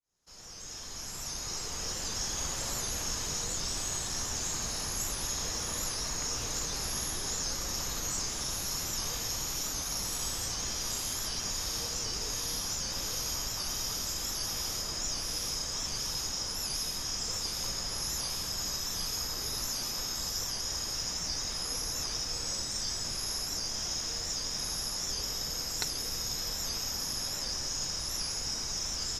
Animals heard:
Amazonian Motmot